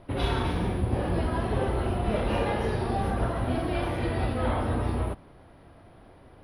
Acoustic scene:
cafe